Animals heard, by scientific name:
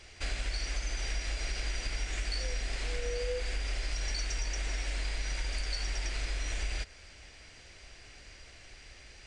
Adenomera marmorata